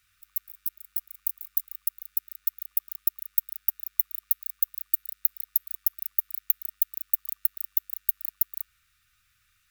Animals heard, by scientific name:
Barbitistes kaltenbachi